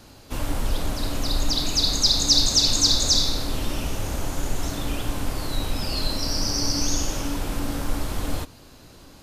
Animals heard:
Black-throated Blue Warbler, Northern Parula, Ovenbird, Red-eyed Vireo